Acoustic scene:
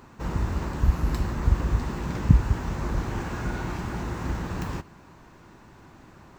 residential area